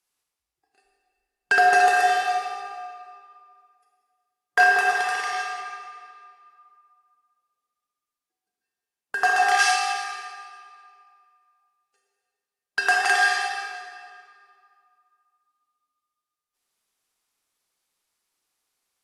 metallic object falling stone floor
Recorded with a zoom H6 with an XY stereo mike
Metallical thermos falling on a hard floor outside repeatdly.